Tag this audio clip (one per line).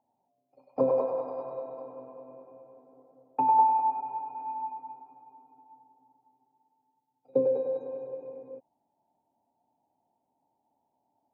Ableton
Synthesize